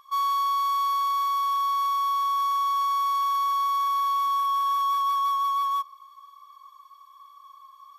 Flute Dizi C 085 C#7
Flute Dizi C all notes + pitched semitones
C, Dizi, Flute